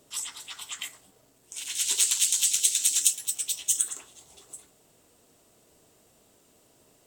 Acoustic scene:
restroom